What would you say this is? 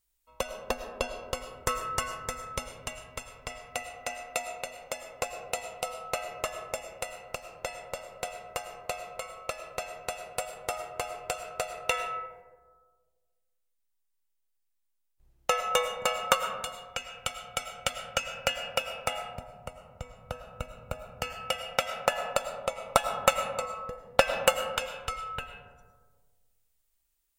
Rythmic Metal Drum
Aluminum container tapped by a finger and recorded by a Blue Yeti